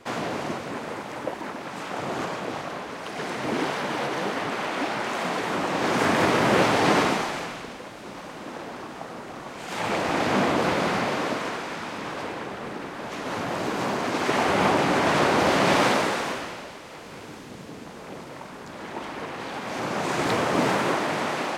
soft waves
Steady wave ambience
ambience, beach, coast, ocean, sea, seaside, shore, surf, wave, waves